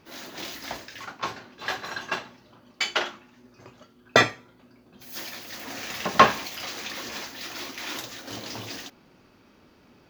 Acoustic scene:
kitchen